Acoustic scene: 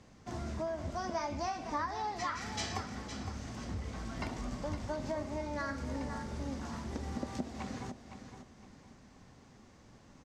restaurant